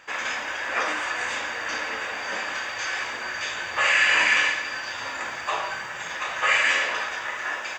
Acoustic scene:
subway